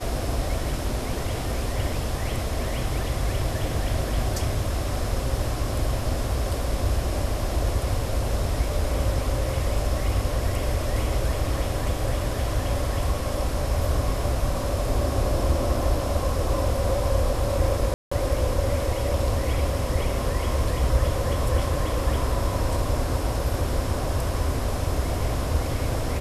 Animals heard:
Northern Cardinal